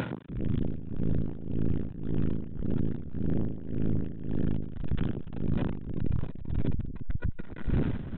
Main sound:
mosquito